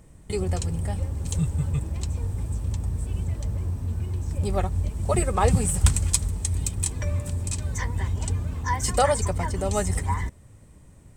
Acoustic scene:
car